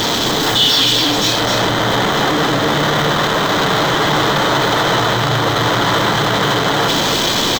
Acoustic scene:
elevator